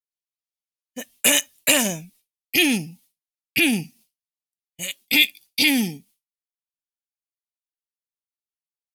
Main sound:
throat clearing